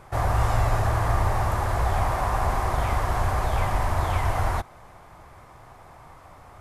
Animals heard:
Northern Cardinal